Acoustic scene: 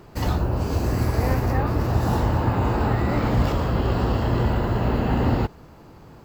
street